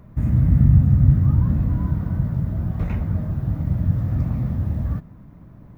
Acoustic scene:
residential area